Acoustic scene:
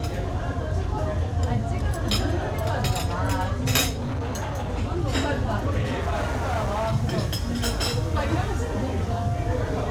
restaurant